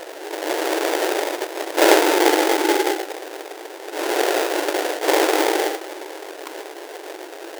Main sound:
sigh